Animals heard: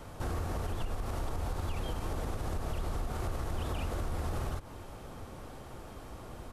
Red-eyed Vireo